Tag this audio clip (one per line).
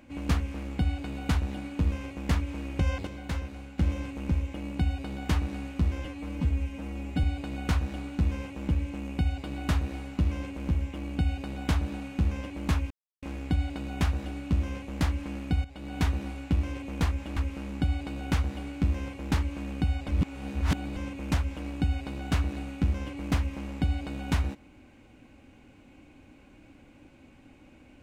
acid
house
loop
bounce
rave
club
techno
original
electro
minimal
trance
Electronic
voice
bass
kick